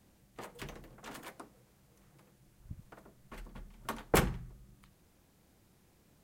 Recorded with a black Sony IC digital voice recorder.